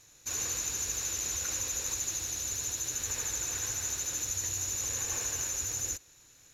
bugs & waves & birds (& low hum from the city)